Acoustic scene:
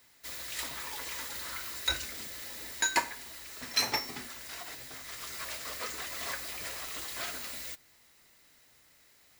kitchen